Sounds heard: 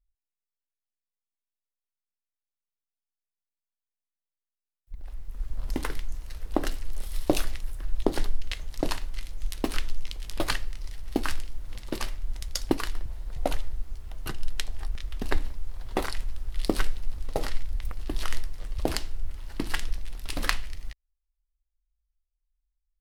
footsteps, light switch